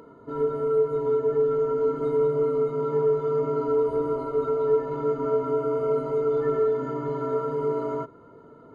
realized with virtual instrument Morphine.
dreamy, artificial, morph, pad, drone, ambient, space